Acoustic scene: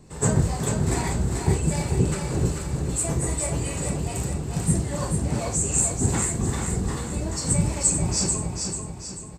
subway